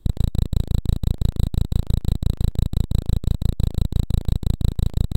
YP Plague Drone Loop 12
Low-pitched, rapidly pulsing tone, reminiscent of an idling motor.
hum, sound-design, effect, ambient, idling, industrial, electrical, sfx, noise, 1010, electric, motor, soundeffect, yersinia, droning, strange, plague, machine, pestis, blackdeath, lo-fi, uneasy, drone, sci-fi, digital, black-death, fx, dark, background, loop